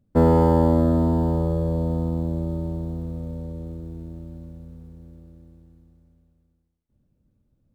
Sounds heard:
acoustic guitar, guitar, plucked string instrument, musical instrument, music